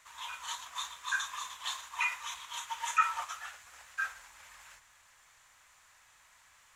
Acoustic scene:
restroom